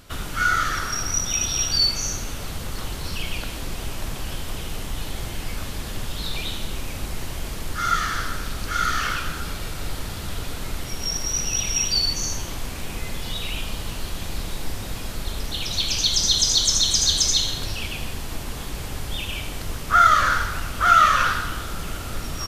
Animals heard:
American Crow, Black-throated Green Warbler, Ovenbird, Red-eyed Vireo